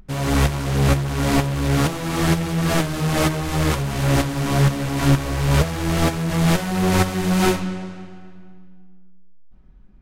Sidechained synth made in Logic Pro 9. Sorry about that empty space at the end.